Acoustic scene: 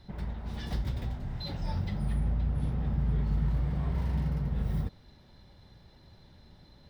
bus